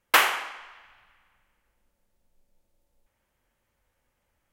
Clap at Two Church 7
Clapping in echoey spots to map the reverb. This means you can use it make your own convolution reverbs
room, spaces, reflections, impulse-response